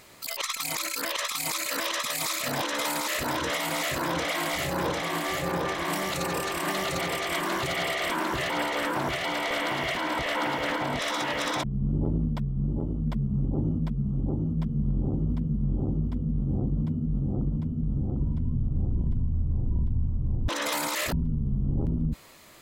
This sound need no explanation. If you play this one minute clip with full volume in darkness and being aone, your hair will rise.
creepy, fear, terror, horror